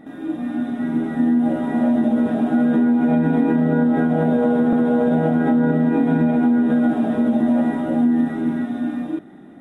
pachinko-xcorr
Sound of the auto-correlation function of the recording of patchinko (slot machines) machines recorded in Japan.
field-recording, ambient, musical, japan